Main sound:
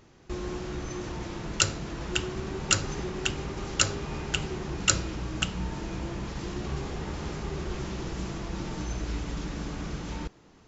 valve